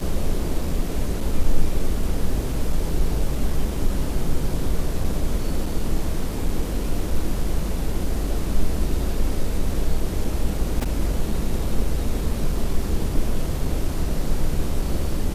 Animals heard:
Black-throated Green Warbler